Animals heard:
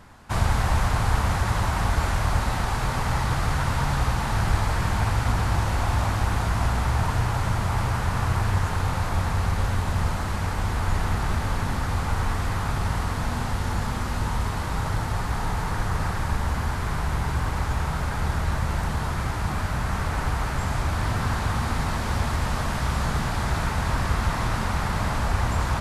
Black-capped Chickadee